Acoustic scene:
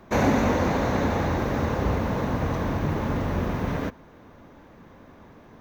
street